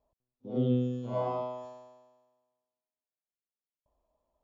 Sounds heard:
speech synthesizer, speech, human voice